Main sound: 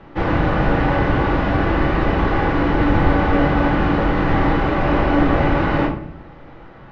fan